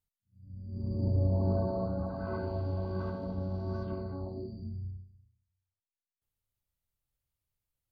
Thoughtful Atmospheric Rapid Intro
think, atmospheric, futuristic, rapid